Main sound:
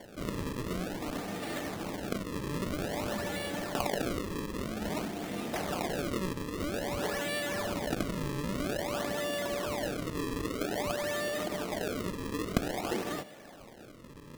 mosquito